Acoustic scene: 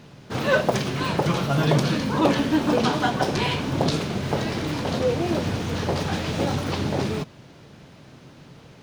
subway station